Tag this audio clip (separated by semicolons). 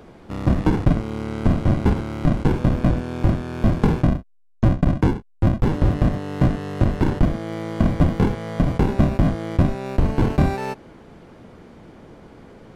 Music; Drums; Pixel